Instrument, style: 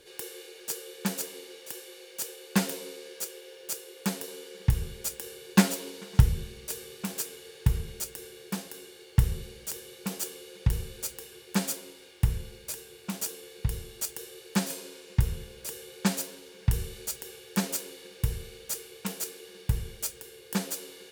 drum kit, jazz